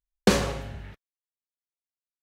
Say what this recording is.
Incredible Snare Sample.